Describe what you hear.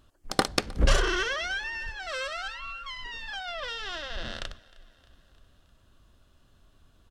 Chest Opening
A treasure chest being opened.
Chest, Opening